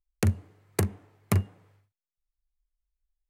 15. knocking with the milk can
knocking a steel milk can filled with milk to remove the bubbles